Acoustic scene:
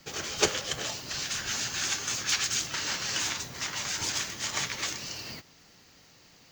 kitchen